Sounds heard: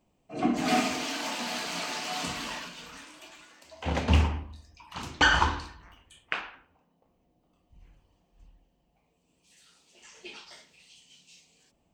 running water, toilet flushing, window open close